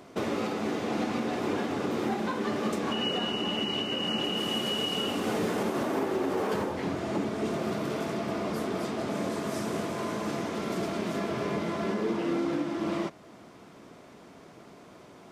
Boarding Underground Train and short stop
A recent visit to London and I recorded these sounds with my iphone4 for a project, they aren't the highest of quality (limited by the mic quality on the phone) but they give a good indication and could probably benefit from some EQ to make it sound better.
national, train, rail, train-stop, footsteps, underground, boarding, announcement, london, station